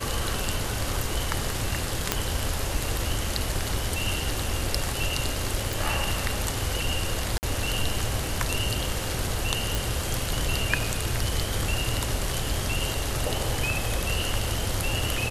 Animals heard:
Canada Goose, unidentified bird